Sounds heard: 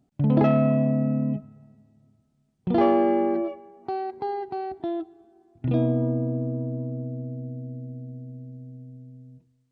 guitar, plucked string instrument, musical instrument, music